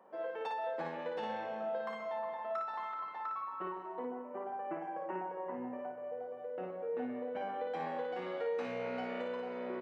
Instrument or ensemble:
solo piano